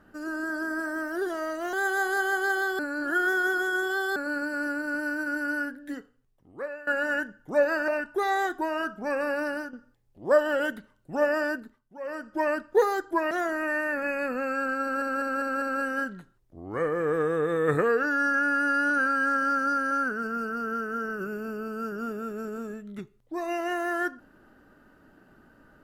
Deadman laying down some operatic phrases about obscure people from decades ago.
deadman, male, opera, vocal, voice